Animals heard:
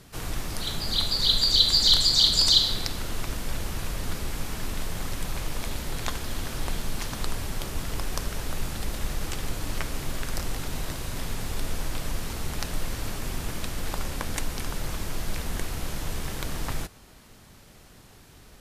Ovenbird